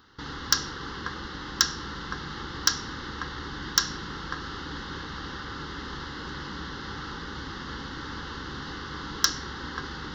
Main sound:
valve